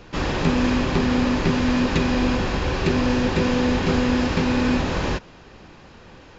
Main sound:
slide rail